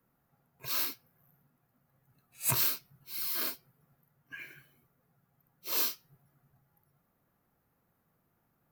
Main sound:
sniff